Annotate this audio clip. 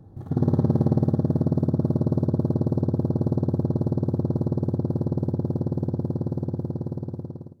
Jackhammer work (outside)
Jackhammer work outside my window
drill, jack-hammer, hammer, room, noise, drilling, jackhammer, work, outside, road, construction, window, pneumatic